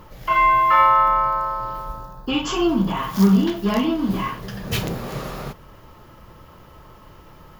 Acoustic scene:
elevator